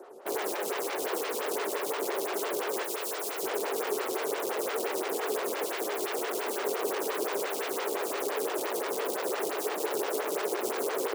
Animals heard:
Canada Goose